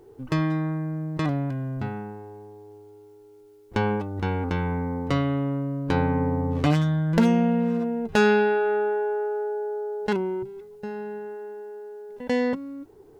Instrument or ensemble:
acoustic guitar